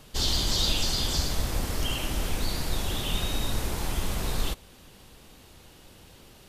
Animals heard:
Eastern Wood pewee, Ovenbird, Red-eyed Vireo